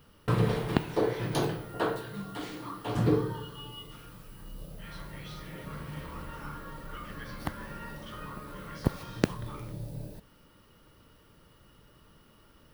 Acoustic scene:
elevator